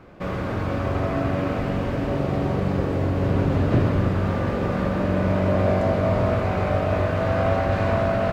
lawn care
A landscape crew manicuring the 2-foot-wide strip of grass in front of my apartment building. Once they are done, they pack up.
field-recording, noise, ambient, city, grass, mower, lawn, cityscape